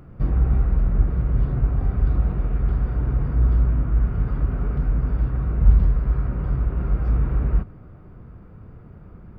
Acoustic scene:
car